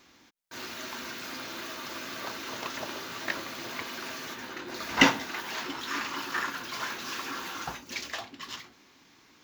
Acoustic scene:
kitchen